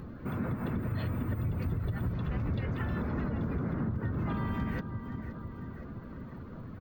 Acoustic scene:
car